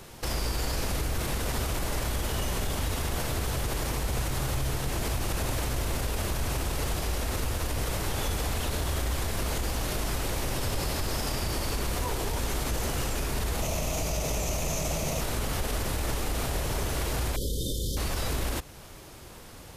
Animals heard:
Hermit Thrush